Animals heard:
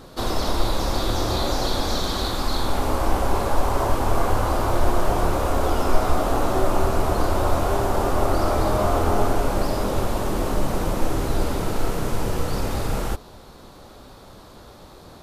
Ovenbird, Red-eyed Vireo